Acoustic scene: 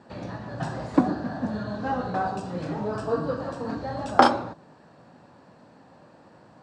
restaurant